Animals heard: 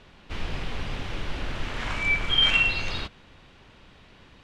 Hermit Thrush